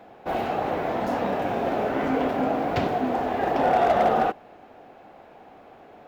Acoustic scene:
crowded indoor